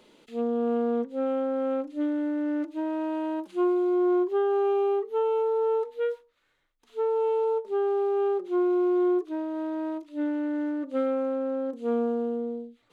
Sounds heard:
wind instrument and woodwind instrument, musical instrument, music